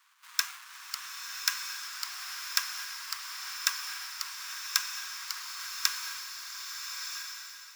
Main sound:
valve